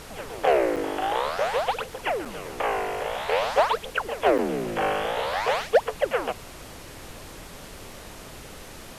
Indigenous-3 LOOP
This is an experimental loop from the production of song recording "Indigenous Creature" and remains unused. It originates from our own playing of hand drum then highly FX'd.
Hearing is seeing
drums, Rhythm, loop, electronic